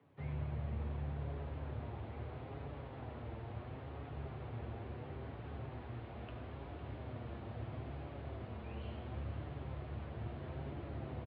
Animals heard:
Great Crested Flycatcher